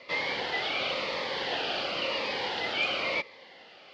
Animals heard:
Blue-headed Vireo, Tufted Titmouse